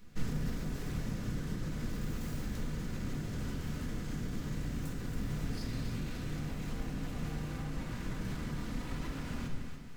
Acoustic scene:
subway